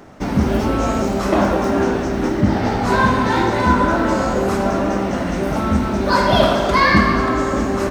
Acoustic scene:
cafe